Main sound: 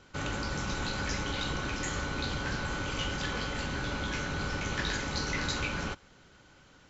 pump